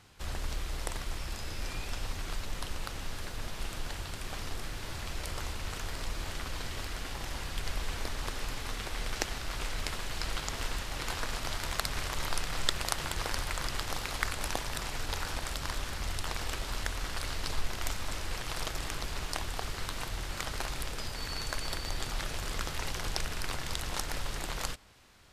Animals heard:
Broad-winged Hawk